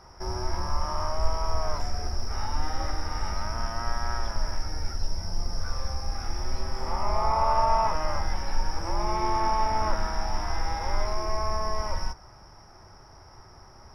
Mournful cows mooing in the night. These are my neighbor's pasture-raised cattle and they have a pretty good life but about this time every year he has to wean the calves. He separates the calves from their mothers. They are on opposite sides of a fence. The fence is a single electric wire. The mothers and their calves are inches from each other but not in the same field. It makes me so sad to hear them in such distress but they seem to get over it in a few days.